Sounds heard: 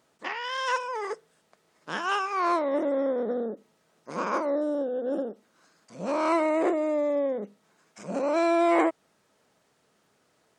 cat, domestic animals and pets, animal